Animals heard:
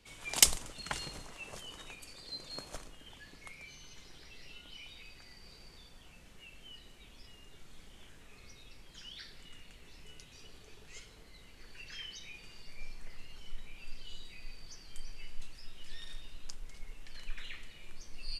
Apapane, Hawaii Amakihi, Hawaii Creeper, Iiwi, Omao